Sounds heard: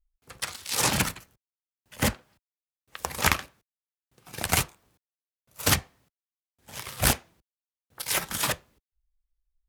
tearing